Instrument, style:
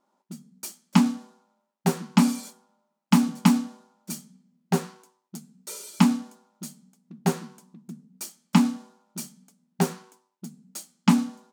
drum kit, funk